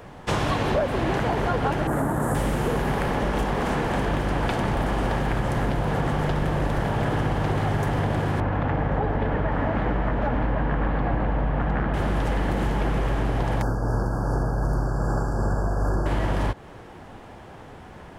2 08 Kings Cross platform
The noisy ambience of Kings Cross sation London February 2008. The 7.55 Doncaster train has arrived and other trains wait to leave. Loud metallic noises are the sound of the covers being taken off the water fillers as the trains are resupplied.